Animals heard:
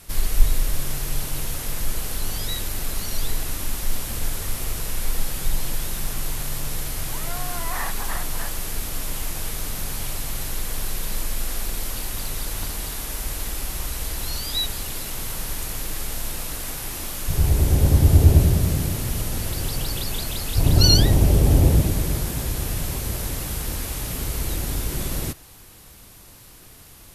Erckel's Francolin, Hawaii Amakihi